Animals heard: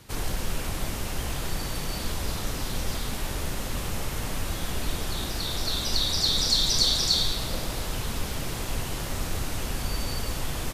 Black-throated Green Warbler, Ovenbird